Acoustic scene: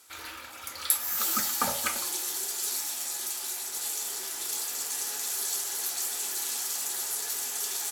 restroom